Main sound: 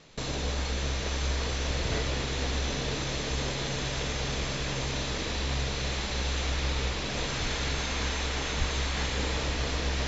fan